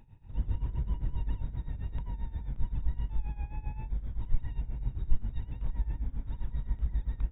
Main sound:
mosquito